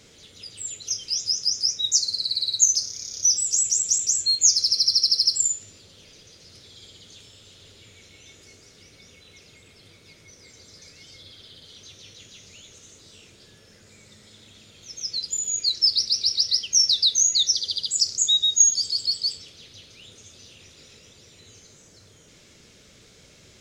Wren (Troglodytes troglodytes) singing in a forest of the northern Sauerland region in Germany at a rainy dawn (5:30 am) in May. Vivanco EM35 on parabolic dish with preamp into Marantz PMD 671.